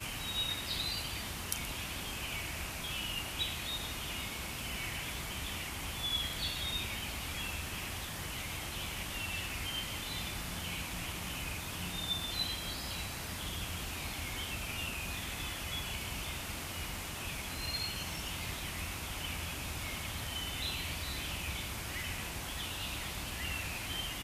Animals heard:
American Robin, Hermit Thrush